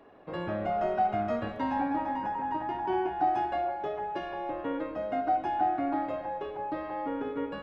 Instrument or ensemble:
solo piano